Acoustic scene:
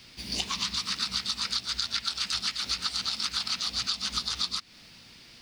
restroom